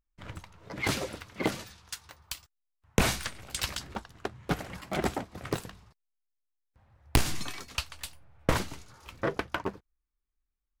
window break glass shatter ext perspective trailer
window, trailer, perspective, glass, ext, break, shatter